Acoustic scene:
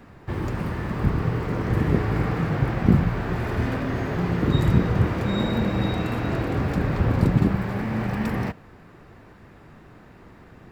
street